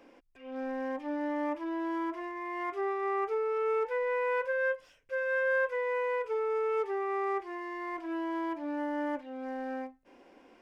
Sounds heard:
wind instrument and woodwind instrument, musical instrument, music